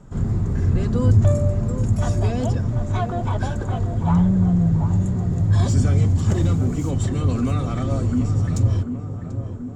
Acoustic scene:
car